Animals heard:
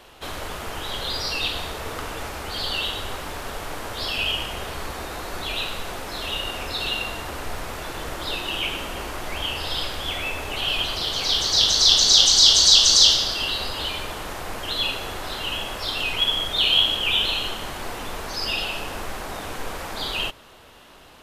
Eastern Wood pewee, Ovenbird, Red-eyed Vireo, Scarlet Tanager